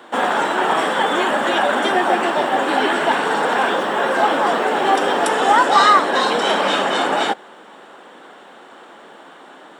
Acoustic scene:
park